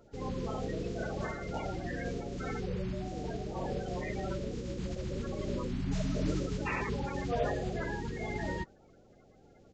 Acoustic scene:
restaurant